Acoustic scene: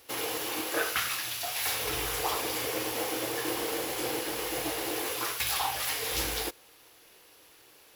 restroom